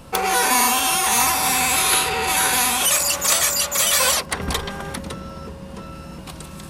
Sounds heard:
printer, mechanisms